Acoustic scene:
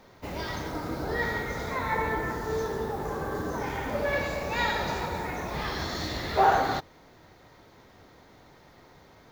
park